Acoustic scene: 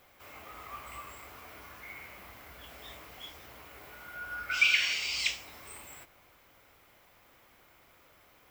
park